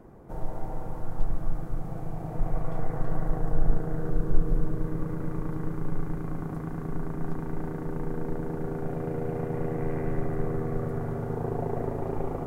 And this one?
Air Tone London With Helicopter
Recording of city scape late at night with helicopter scouting around close by.